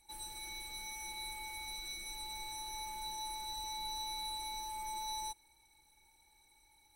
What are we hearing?
bell noise
approximation, bell, metallic, pad